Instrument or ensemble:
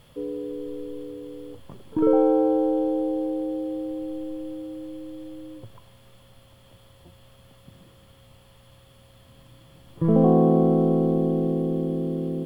electric guitar